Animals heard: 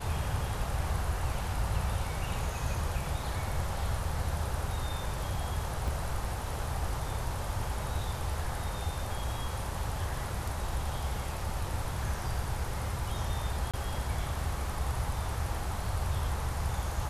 Baltimore Oriole, Black-capped Chickadee